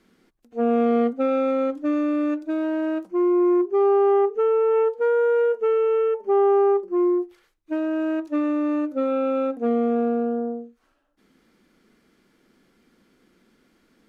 Sax Alto - A# Major
Part of the Good-sounds dataset of monophonic instrumental sounds.
instrument::sax_alto
note::A#
good-sounds-id::6853
mode::major
alto, good-sounds, AsharpMajor, sax, neumann-U87, scale